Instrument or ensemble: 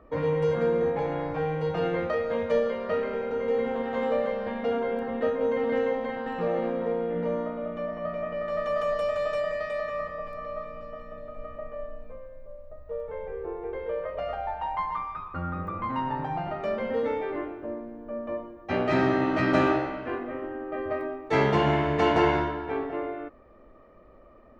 solo piano